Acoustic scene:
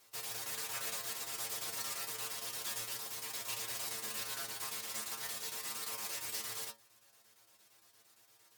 restroom